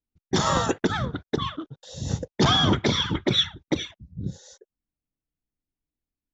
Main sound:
cough